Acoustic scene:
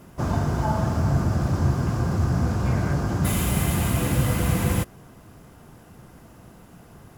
subway